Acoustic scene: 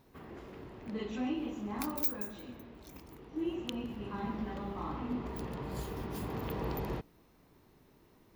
subway station